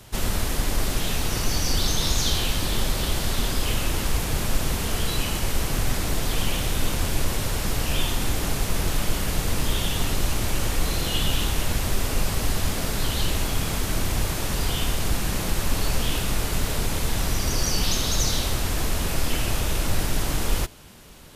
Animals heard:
Chestnut-sided Warbler, Ovenbird, Red-eyed Vireo